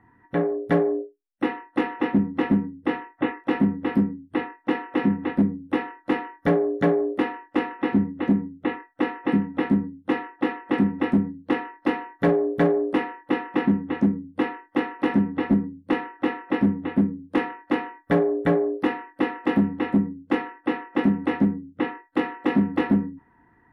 Ethnic Drum Loop - 6
Ethnic hand drum loop.